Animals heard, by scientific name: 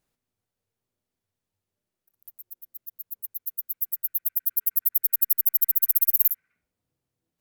Platystolus martinezii